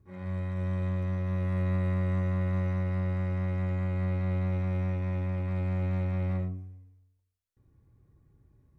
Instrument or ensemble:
cello